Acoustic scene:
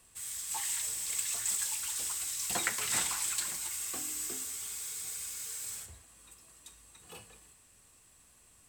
kitchen